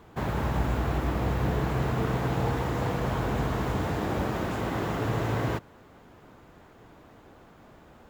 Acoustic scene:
residential area